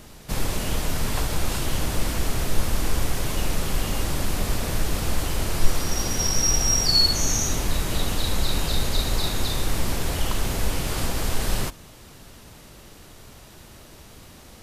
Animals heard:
Black-throated Green Warbler, Ovenbird, Red-eyed Vireo